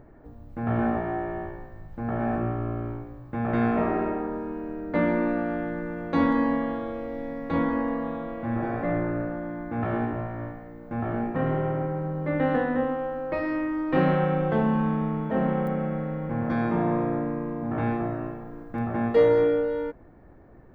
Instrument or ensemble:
solo piano